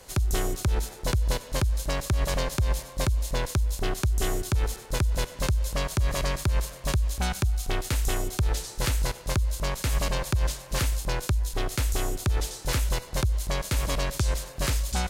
House Music Loop
Has 2 full bars.